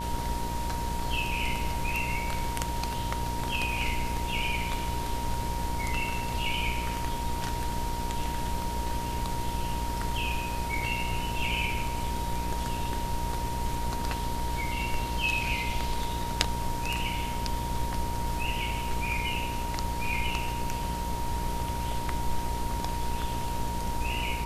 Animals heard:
American Robin, Ovenbird, Red-eyed Vireo